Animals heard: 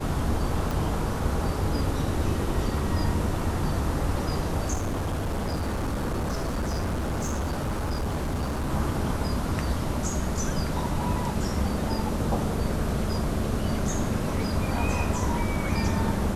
Melodious Blackbird, Rufous-capped Warbler